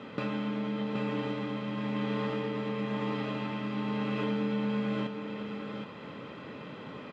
Created using spectral freezing max patch. Some may have pops and clicks or audible looping but shouldn't be hard to fix.
Background, Everlasting, Sound-Effect, Atmospheric, Still